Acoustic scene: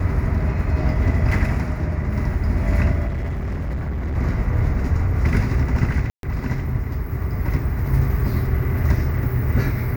bus